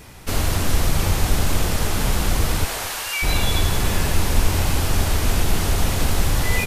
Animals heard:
Wood Thrush